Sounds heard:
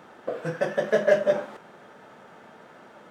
laughter, human voice